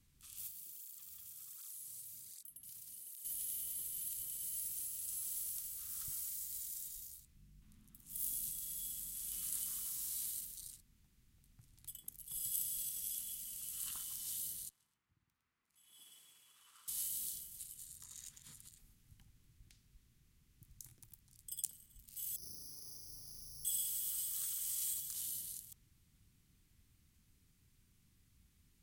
Pouring rice on a clay pot
Pouring heaps of rice on a ceramic pot.
adpp, bottle, ceramic, clay, cup, pottery, pour, rice, sand